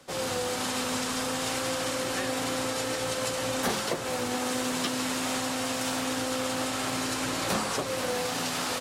Mix spodni
Pouring concrete into a pump
constrution-site, machinery, concrete